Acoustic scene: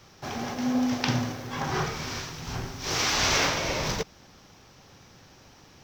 elevator